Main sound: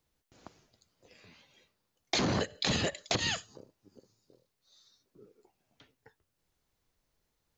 cough